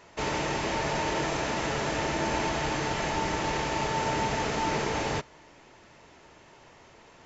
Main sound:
fan